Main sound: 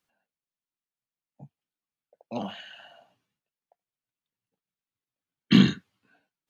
throat clearing